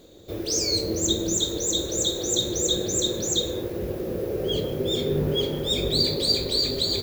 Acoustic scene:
park